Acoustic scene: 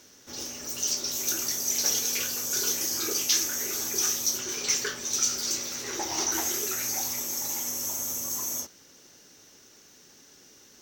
restroom